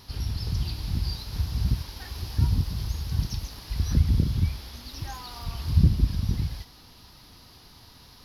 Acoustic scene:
park